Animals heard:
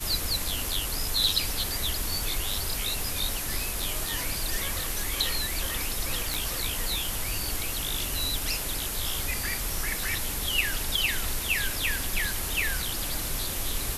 Eurasian Skylark, Red-billed Leiothrix